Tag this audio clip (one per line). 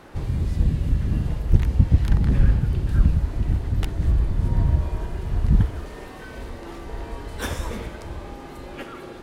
center
warmoesstraat
street
field-recording
afternoon
people
noise
amsterdam
walking
police
dam
stroll